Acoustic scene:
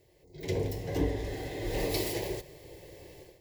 elevator